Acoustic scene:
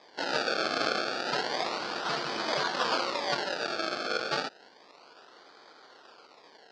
cafe